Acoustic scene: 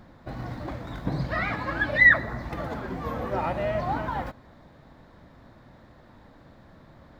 park